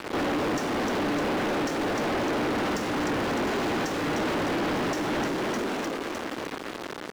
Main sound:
valve